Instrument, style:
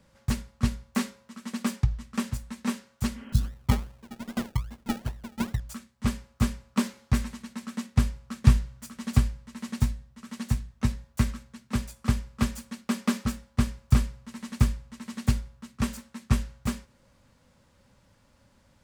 drum kit, jazz